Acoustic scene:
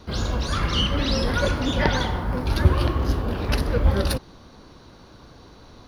residential area